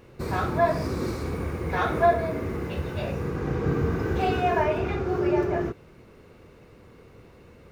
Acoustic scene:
subway